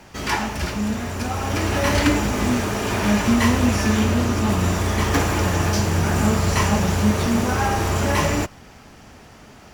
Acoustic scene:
cafe